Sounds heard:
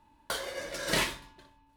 dishes and pots and pans, domestic sounds and home sounds